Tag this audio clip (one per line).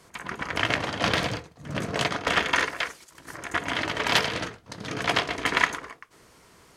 moving
roll
rolling
table
upf-cs12
wheel